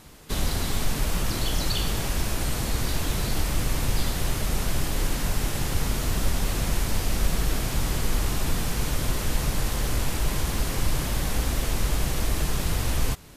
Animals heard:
Ovenbird